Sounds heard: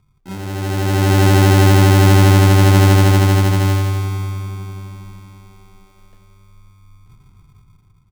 bowed string instrument, musical instrument, music